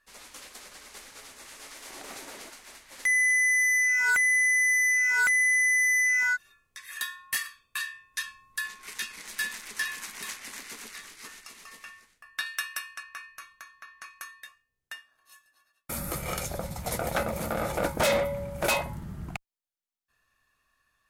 SonicPostcard MB JasonAmadu
Here's the SonicPostcard from Jason & Amadu , all sounds recorded and composition made by Jason & Amadu from Mobi school Ghent Belgium
belgium, city, ghent, mobi, rings, sonicpostcards